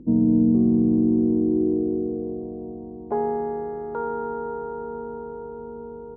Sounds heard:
piano, keyboard (musical), musical instrument, music